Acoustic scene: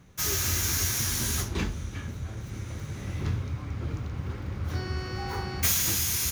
bus